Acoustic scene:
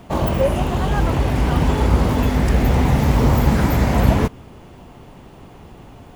street